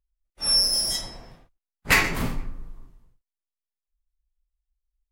Elevator Doors 1
Despite how new the elevators are, they still squeak and creak whenever they open or close. No mechanical elevator doors are perfect. However, it does conveniently remind everyone that the elevator does open and close. So that's a good thing!
(Recorded using a Zoom H1 recorder, mixed in Cakewalk by Bandlab)
Clang, Close, Creak, Door, Elevator, Mechanical, Metal, Open, Squeak